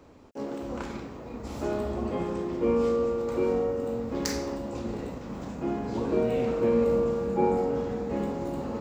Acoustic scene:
crowded indoor